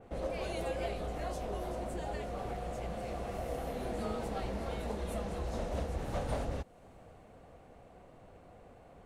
metro subway Taiwan
at beside the door
metro, door, noise, subway